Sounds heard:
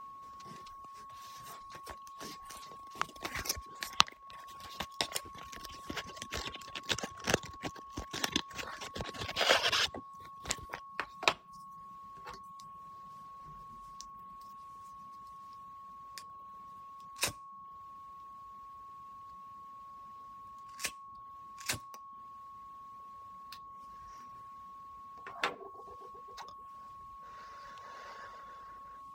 footsteps